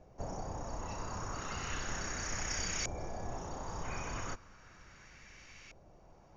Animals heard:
Buff-breasted Wren, Cinereous Tinamou, Cobalt-winged Parakeet, Spot-winged Antshrike, Striped Woodcreeper